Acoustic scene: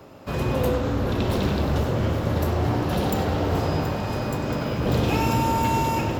bus